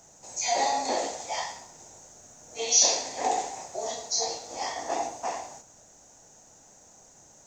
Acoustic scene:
subway